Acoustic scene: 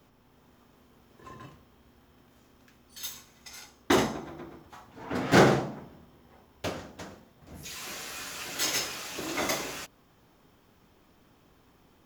kitchen